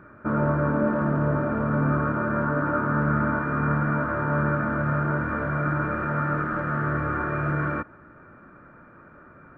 Dark Post Apocalyptic Background 1 (-5db)
A post apocalyptic sfx backgound sound creating a dark atmosphere in your project. Perfect for post apocalyptic, scifi, industrial, factory, space, station, etc.
Looping seamless.
ambience, ambient, anxious, apocalyptic, atmosphere, background, chaos, creepy, dark, dark-ambient, deep, dramatic, drone, effect, futuristic, fx, industrial, loop, noise, post-apocalyptic, postapocalyptic, scary, science-fiction, sci-fi, scifi, sfx, sound-design, soundscape, space, strange